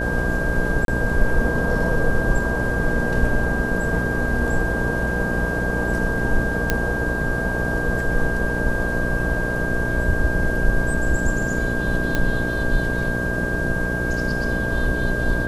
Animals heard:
Black-capped Chickadee